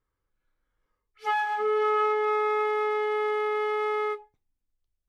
Flute - Gsharp4 - bad-attack
Part of the Good-sounds dataset of monophonic instrumental sounds.
instrument::flute
note::Gsharp
octave::4
midi note::56
good-sounds-id::3067
Intentionally played as an example of bad-attack
flute, good-sounds, Gsharp4, multisample, neumann-U87, single-note